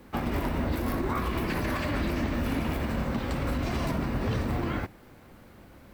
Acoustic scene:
park